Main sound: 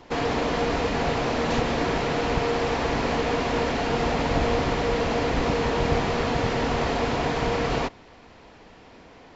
fan